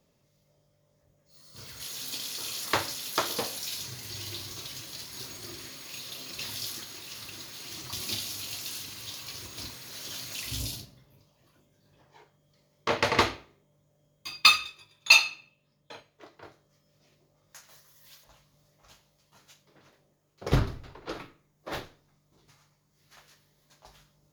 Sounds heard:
cutlery dishes, footsteps, running water, window open close